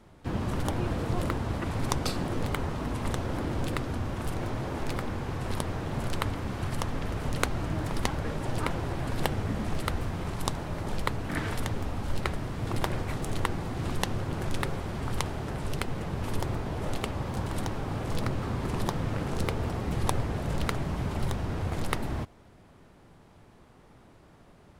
Walking through some medium deep sand along the shoreline. Waves and Water.
beach, flip-flops, ocean, sand, seaside, walking